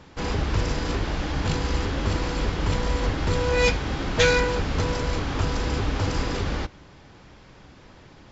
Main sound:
slide rail